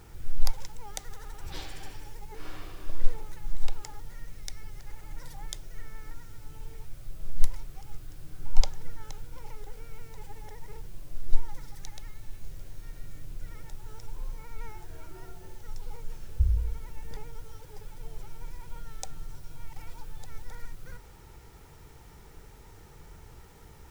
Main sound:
mosquito